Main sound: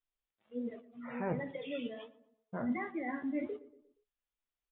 sneeze